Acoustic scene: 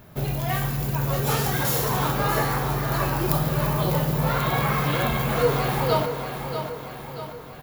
restaurant